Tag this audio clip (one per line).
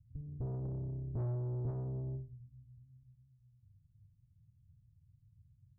effect
intros
bleep
clicks
intro